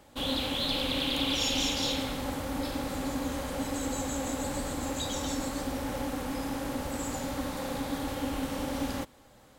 forest insects bees birds spring 1 XY
Unprocessed field recording of a continental forest in May. Birds and lots of insects.
birds, field-recording, forest, insects, nature